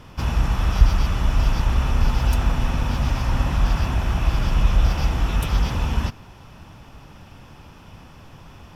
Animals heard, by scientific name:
Pterophylla camellifolia